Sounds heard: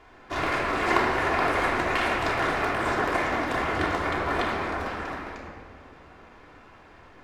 applause, human group actions